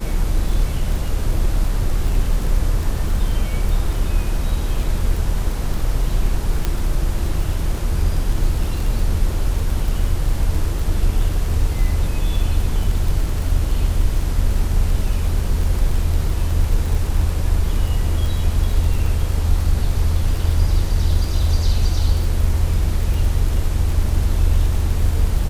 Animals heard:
Hermit Thrush, Ovenbird, Red-eyed Vireo